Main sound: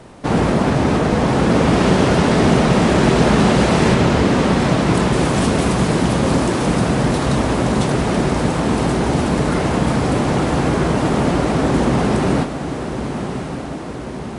wind